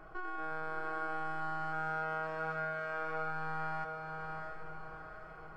Canada Goose Expanded 1
A time expanded goose, sounds a little like a stringed instrument or some type of horn - weird!
canada-goose, time-expansion, bird